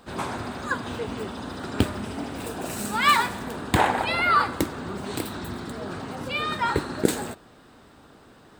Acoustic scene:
park